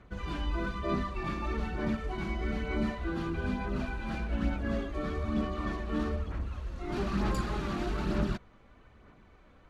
carousel brighton
The carousel of brighton beach.
amusement, brighton, carousel, drehorgel, fair, faire, fairground, hurdy-gurdy, karussell, merry-go-round, rides, street-organ